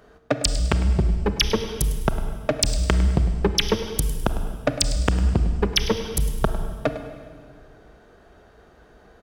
MINIMAL PERC
loop minimal beat rhythm
beat, loop, minimal, rhythm